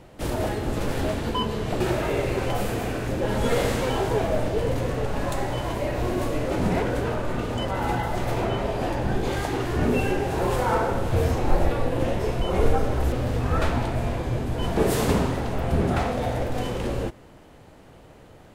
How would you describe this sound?
gravacion de sonido de gente que esta en el mercado pagando en el caja de pagos
mercado, super-market